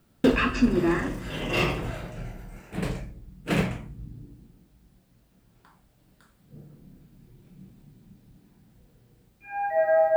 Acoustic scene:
elevator